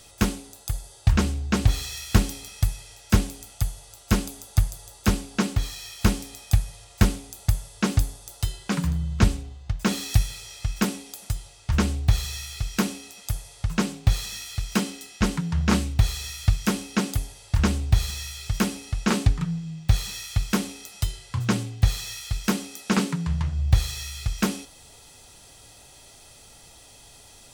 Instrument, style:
drum kit, jazz